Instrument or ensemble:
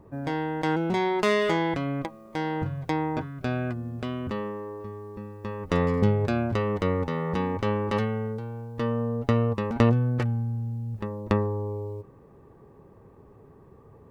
acoustic guitar